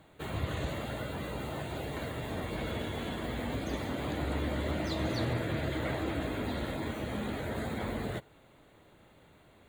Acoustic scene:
residential area